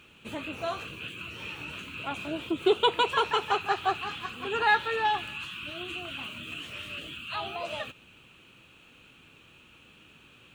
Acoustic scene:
park